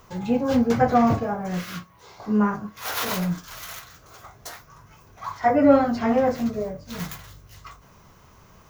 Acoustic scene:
elevator